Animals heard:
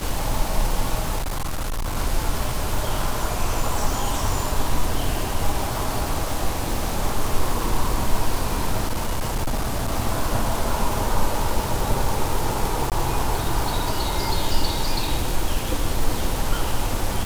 Blackburnian Warbler, Hermit Thrush, Ovenbird, Scarlet Tanager